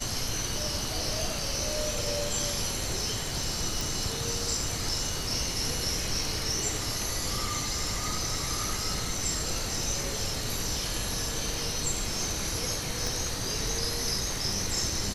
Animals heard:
Amazonian Motmot, Cinnamon-throated Woodcreeper, Undulated Tinamou